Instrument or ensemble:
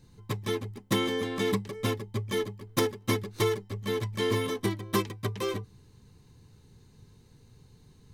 acoustic guitar